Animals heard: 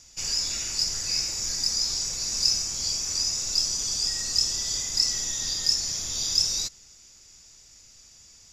Black-faced Antthrush, Buff-breasted Wren, Forest Elaenia